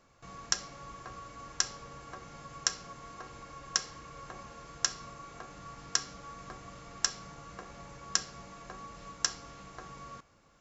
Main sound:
valve